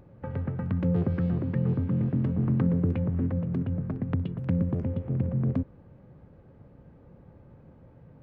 Exploration of deep sounds
exploration of deep frequencies